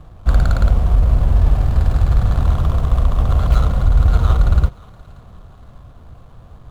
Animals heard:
unidentified bird